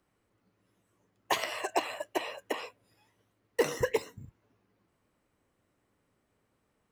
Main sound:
cough